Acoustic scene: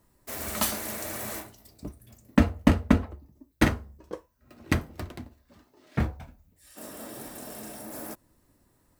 kitchen